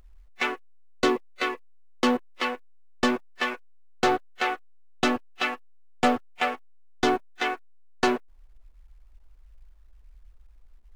ae synthChordStab stereoToMono 120bpm
120 bpm. Key unknown. Created in Reason.
chord, chord-stab, synth